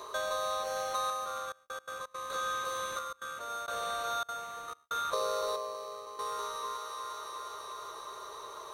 Micron Hi Tone 1
Alesis Micron Stuff, The Hi Tones are Kewl.